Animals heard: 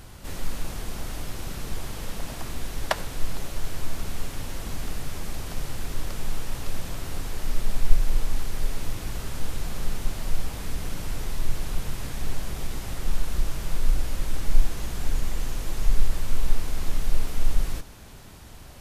Black-and-white Warbler